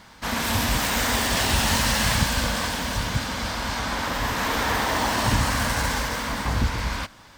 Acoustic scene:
street